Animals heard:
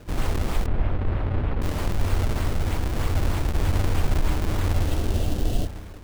Ovenbird